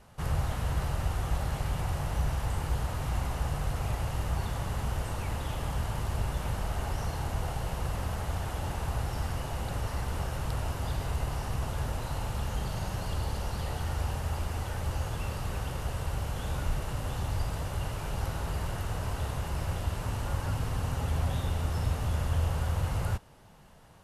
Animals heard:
Gray Catbird